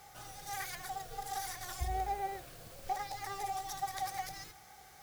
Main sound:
mosquito